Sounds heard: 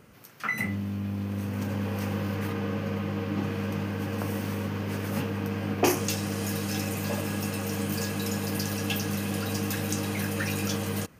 microwave, running water